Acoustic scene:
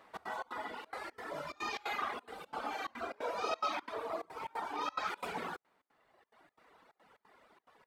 crowded indoor